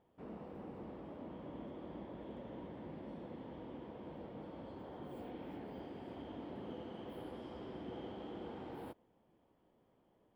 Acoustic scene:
subway station